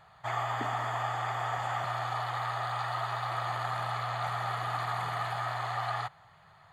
WD Caviar BB - 7200rpm - FDB
A WD hard drive manufactured in 2005 close up; spin up, writing, spin down.
This drive has 1 platter.
(wd caviar wd800bb)